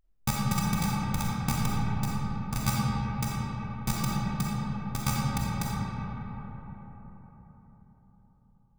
Digital glitch sound I made using white noise, reaper and some effects